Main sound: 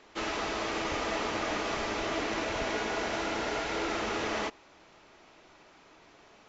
fan